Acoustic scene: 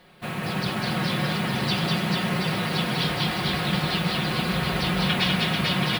park